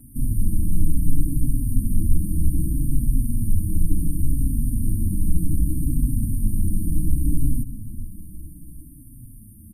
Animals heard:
Eastern Wood pewee, Pine Warbler, Red-eyed Vireo, Wood Thrush